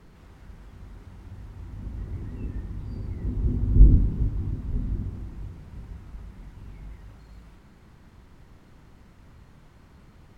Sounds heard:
thunder, rain, water, thunderstorm